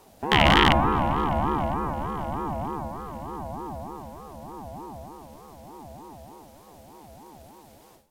Tape El Guitar 8
Lo-fi tape samples at your disposal.
collab-2, el, guitar, Jordan-Mills, lo-fi, lofi, mojomills, tape, vintage